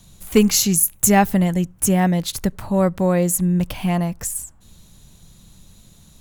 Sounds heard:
female speech and woman speaking, speech, human voice